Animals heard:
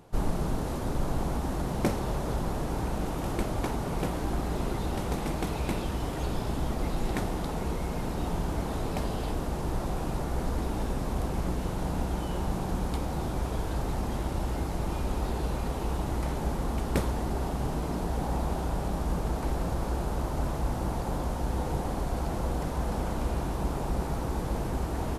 Red-winged Blackbird